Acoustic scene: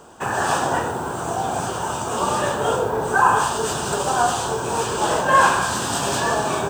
residential area